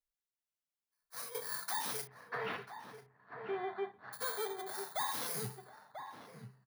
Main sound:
sneeze